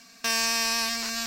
Multisamples of a green plastic kazoo in front of a cheap Radio Shack clipon condenser. Load into your sampler and kazoo the night away! DO high
free, kazoo, multisample, sample, sound